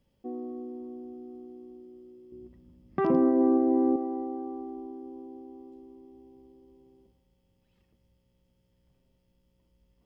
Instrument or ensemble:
electric guitar